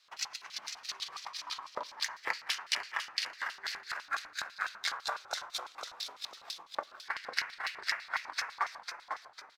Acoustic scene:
restroom